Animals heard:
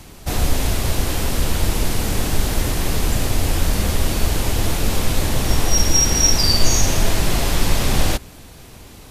Black-throated Green Warbler